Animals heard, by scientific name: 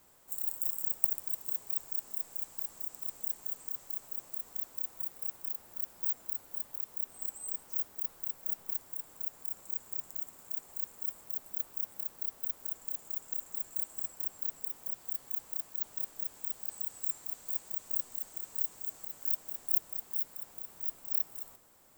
Metrioptera brachyptera